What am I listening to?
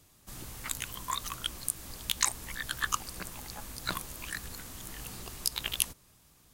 Sample of myself sloshing around some water into my AKG condenser mic